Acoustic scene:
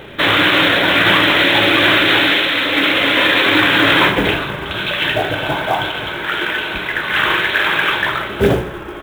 restroom